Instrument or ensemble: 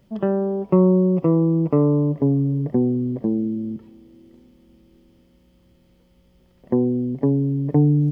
electric guitar